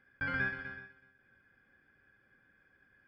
I made these sounds in the freeware midi composing studio nanostudio you should try nanostudio and i used ocenaudio for additional editing also freeware
application, bleep, blip, bootup, click, clicks, desktop, effect, event, game, intro, intros, sfx, sound, startup